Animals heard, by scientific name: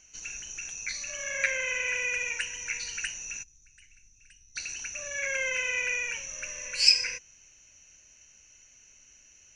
Dendropsophus minutus, Dendropsophus nanus, Leptodactylus podicipinus, Physalaemus albonotatus